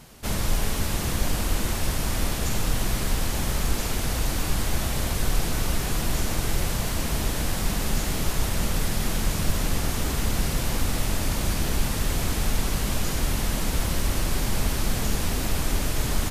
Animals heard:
Golden-crowned Kinglet